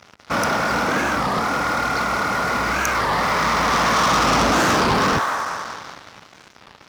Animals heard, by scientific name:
Gryllotalpa gryllotalpa